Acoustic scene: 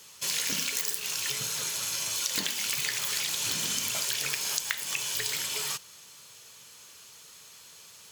restroom